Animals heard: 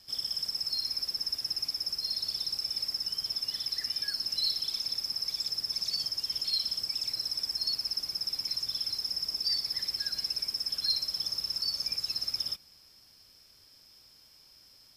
Thrush Nightingale